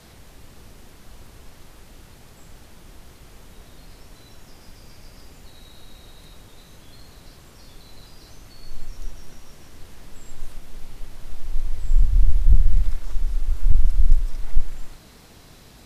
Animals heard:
Brown Creeper, Winter Wren